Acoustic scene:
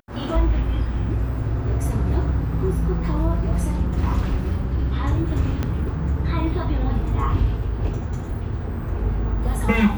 bus